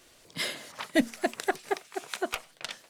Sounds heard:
giggle, laughter, human voice